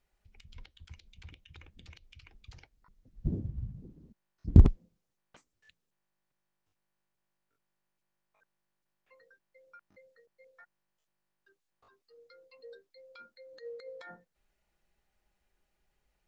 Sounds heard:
keyboard typing, phone ringing